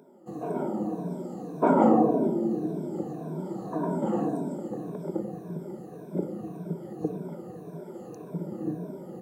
GGB A0211 suspender SE21SW
Contact mic recording of the Golden Gate Bridge in San Francisco, CA, USA at the southeast approach, suspender #21. Recorded October 18, 2009 using a Sony PCM-D50 recorder with Schertler DYN-E-SET wired mic.